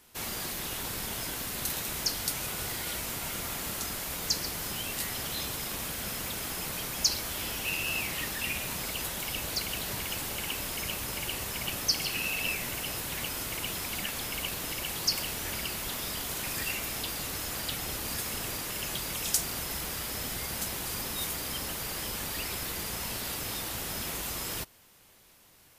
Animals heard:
Yellow-breasted Apalis